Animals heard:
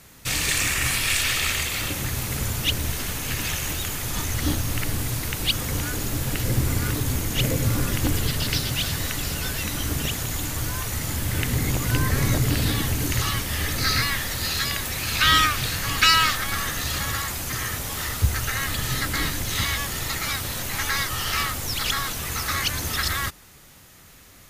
Egyptian Goose, Gray Crowned-Crane